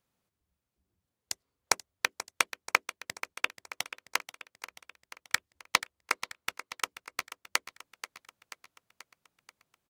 Claps03 FF052
One person clapping. Slight tinny quality, medium to fast tempo, low energy
clap-varations, Claps, clapping